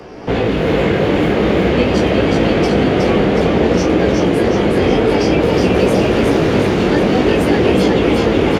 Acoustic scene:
subway